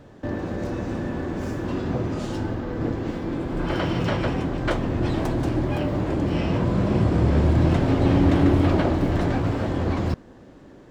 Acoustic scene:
bus